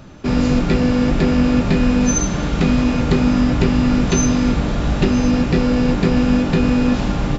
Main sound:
slide rail